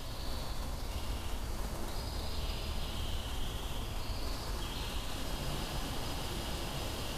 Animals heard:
Eastern Phoebe, Hairy Woodpecker, Red-eyed Vireo, Scarlet Tanager